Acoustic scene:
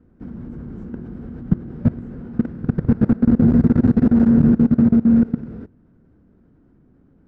subway